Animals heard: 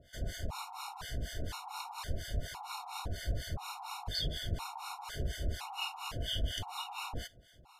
Black-and-white Warbler, Red-eyed Vireo, Scarlet Tanager